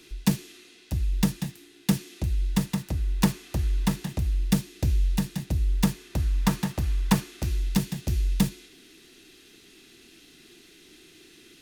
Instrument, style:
drum kit, rock